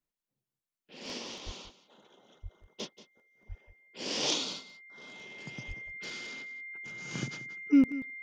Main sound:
sigh